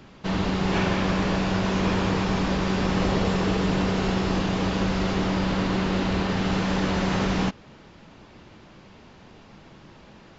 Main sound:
pump